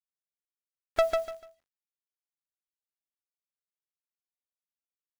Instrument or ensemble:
electric guitar